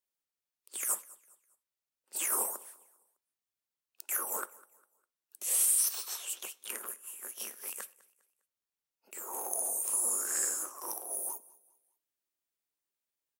slurping (for animation/game)
These are just a few slurping sounds. I created them with the game in mind, so they are specific.
Pre-cleaned in Audacity and ready for editing.
game, eating, chew, slurp, eat, slurping